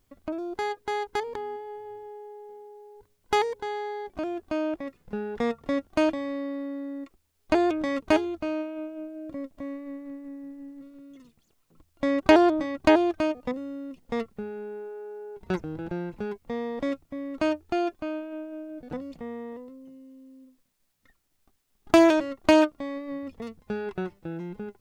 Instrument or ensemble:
acoustic guitar